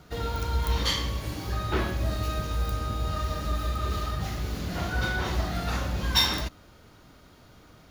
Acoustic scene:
restaurant